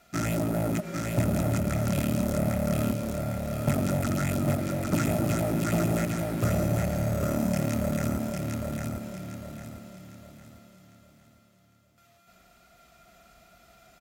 Dark step synth fgh 01
Darkstep, distorted, dnb, dubstep, growl, hard, jungle, synth